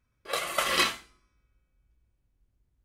pans banging around in a kitchen
recorded on 10 September 2009 using a Zoom H4 recorder
banging, kitchen, pans